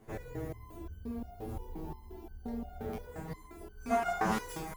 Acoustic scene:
elevator